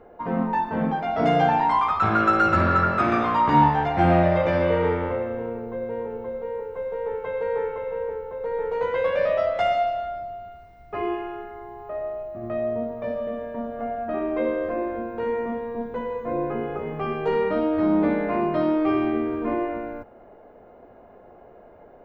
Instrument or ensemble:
solo piano